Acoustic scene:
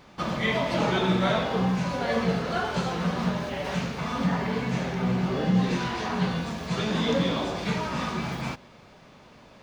cafe